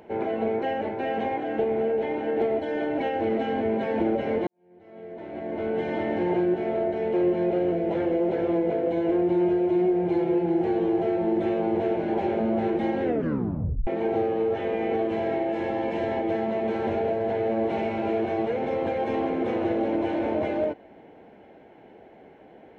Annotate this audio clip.
a hofner played through a Laney tube head, marshall stack, delay and slight gain